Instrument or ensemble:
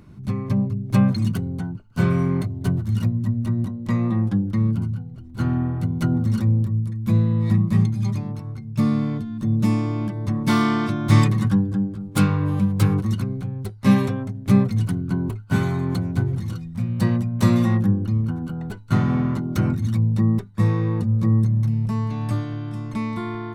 acoustic guitar